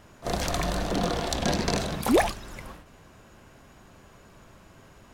A water bottle is pushed and falls off the curb. The liquid inside gurgles.